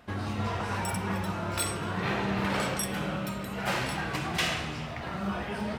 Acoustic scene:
restaurant